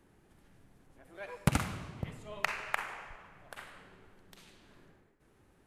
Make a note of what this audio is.
Inside recording of beachvolleyball, two teams training